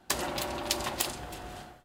03 - Turning off projector
Turning off a 16mm projector - Brand: Eiki
Apagado de proyector de 16mm - Marca: Eiki
16mm, projector, field-recording